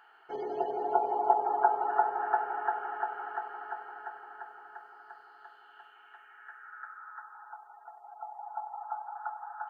I converted it to stereo by copying the mono channel, pasting it into a stereo channel then inverting the right channel to create a more realistic stereo sound. I applied an Ohm Boys LFO delay at 130 bpm if you want to use this strike in your tunes at 130 bpm. I also added a long high end reverb for extra spacey feel. Sounds great at the end of a break when a tune breaks down into mellowness.